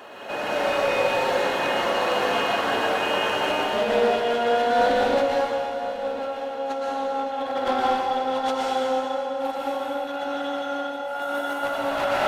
Muezzin or Muazzin - prayer call in Arabic - Jaffa, Israel
Call for prayer in the city of Jaffa, Israel. The muezzin or muazzin is played from loudspeakers in Muslim mosques around the city and can be heard during the day. Recorded with an iPhone.